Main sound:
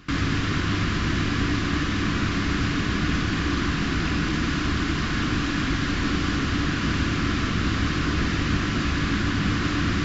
fan